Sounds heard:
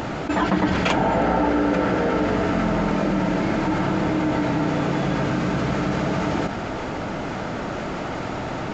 motor vehicle (road), engine, vehicle